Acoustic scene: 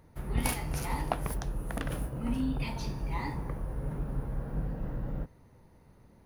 elevator